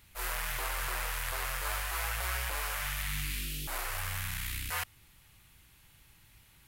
biggish saw synth e e g b 102 bpm-09
biggish saw synth e e g b 102 bpm
electronic, wave, dance, techno, rave, bass, electro, saw, acid, house, dub-step, trance, club, loop, synth